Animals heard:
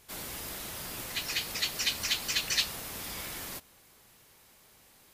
Brown Babbler